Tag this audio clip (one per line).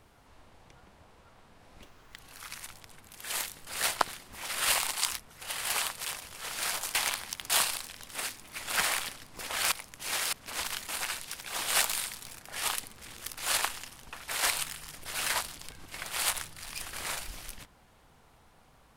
fall
leaves
trees